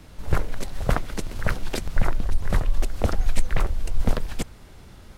seamlessly loopable recording of footsteps on pavement